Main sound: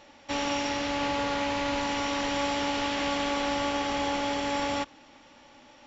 fan